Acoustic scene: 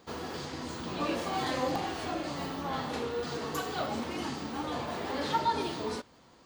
cafe